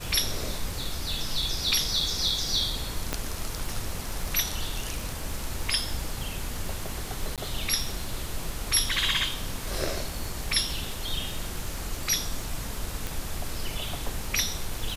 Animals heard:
Hairy Woodpecker, Ovenbird, Red-eyed Vireo